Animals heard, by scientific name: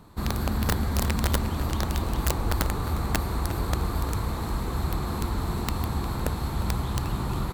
Neocicada hieroglyphica